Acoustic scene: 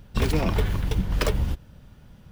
car